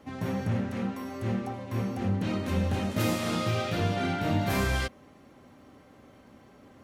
News End Signature
This is the short end signature of my News-jingle concept.Real stuff!
intro, jingle, loop, news, radio